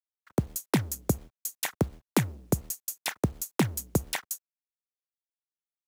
Wheaky 1 - 84BPM
A wheaky drum loop perfect for modern zouk music. Made with FL Studio (84 BPM).
beat, zouk, loop, drum